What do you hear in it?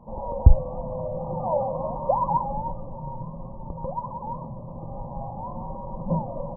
electronic generated sonic object non human female voices modulations sample 1
electronic algorithmic sonic objects
non-human-voices-modulation, female-voices, electronic-sound